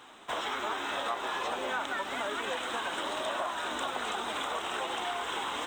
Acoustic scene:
park